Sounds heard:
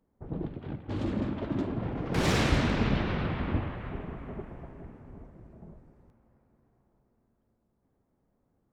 thunder, thunderstorm